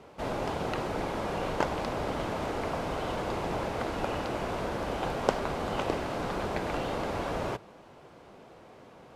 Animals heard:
Red-eyed Vireo